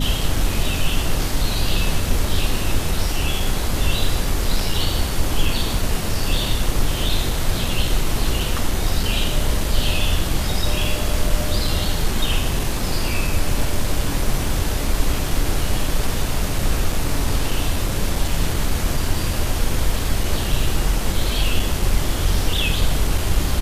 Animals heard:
Red-eyed Vireo